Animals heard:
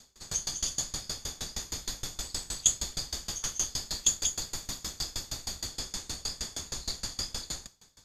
unidentified bird